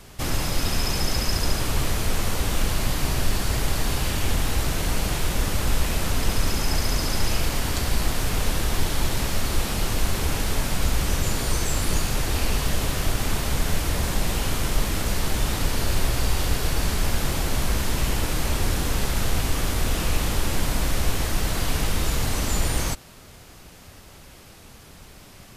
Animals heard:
Blackburnian Warbler, Dark-eyed Junco